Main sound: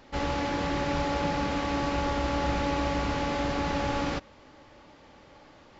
fan